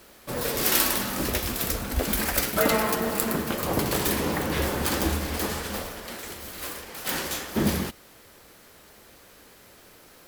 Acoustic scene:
elevator